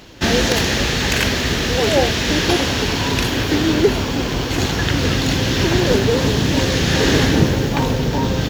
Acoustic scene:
park